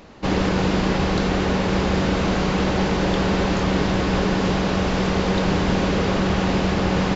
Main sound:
pump